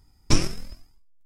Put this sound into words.
STAB 011 mastered 16 bit
An electronic percussive stab. An industrial sound which makes me think
about a spring sound. Created with Metaphysical Function from Native
Instruments. Further edited using Cubase SX and mastered using Wavelab.
stab, percussion, short, industrial, electronic